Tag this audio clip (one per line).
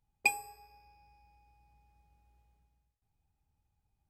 packs
Circus
toy-piano
Piano
sounds
Carnival
Toy